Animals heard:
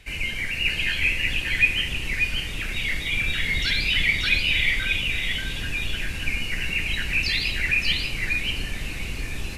Red-billed Leiothrix